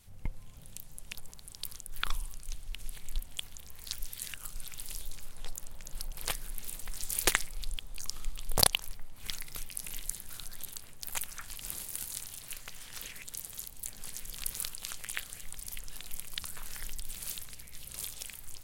mud squish
I recorded my hands sloshing around in wet mud at a very close range. The sound could work for any variety of wet, squishy noises. Created for a personal video project but I thought I would share. Recorded on a ZOOM mic at 4800 Hz
dirty, slug, outdoor, wet, mud, squirt, dirt, hands, woods, squish, nature, squash, organic, slimy, muck